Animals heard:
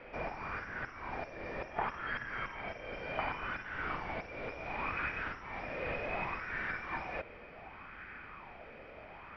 Amazonian Grosbeak, Elegant Woodcreeper, Solitary Black Cacique, Thrush-like Wren